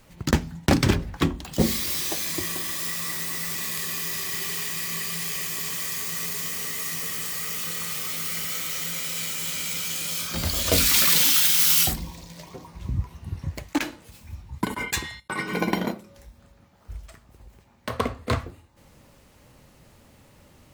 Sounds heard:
cutlery dishes, running water